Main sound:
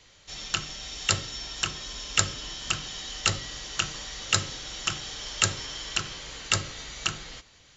valve